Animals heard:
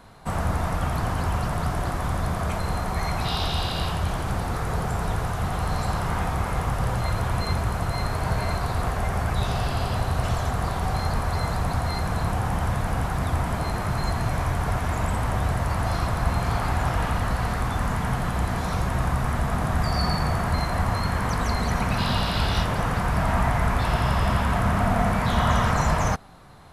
Blue Jay, Nashville Warbler, Red-winged Blackbird, unidentified bird